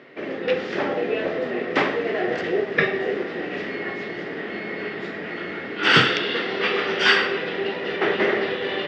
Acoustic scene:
restaurant